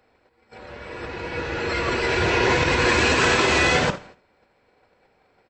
reverse fx 11
just some reverse